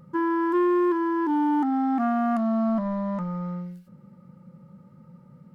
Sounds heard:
wind instrument and woodwind instrument, musical instrument, music